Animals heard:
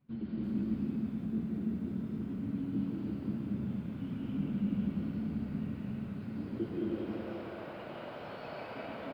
African Paradise-Flycatcher, Speckled Mousebird